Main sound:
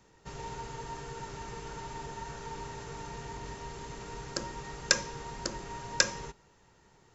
valve